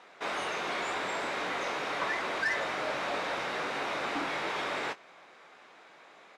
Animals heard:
Steely-vented Hummingbird